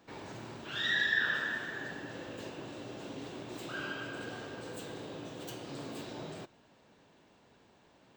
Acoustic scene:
subway station